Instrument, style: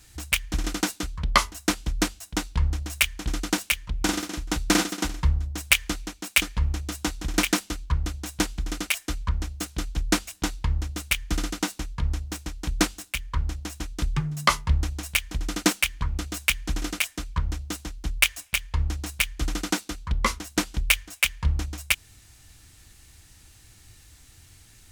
drum kit, latin